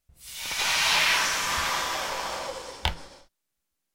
Balloon-Inflate-29-Strain
Balloon inflating while straining it. Recorded with Zoom H4
balloon, strain